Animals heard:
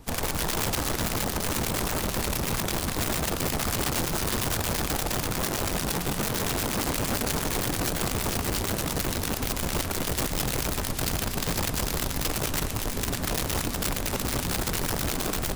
Dark-eyed Junco